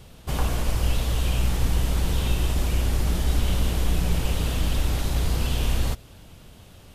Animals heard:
Red-eyed Vireo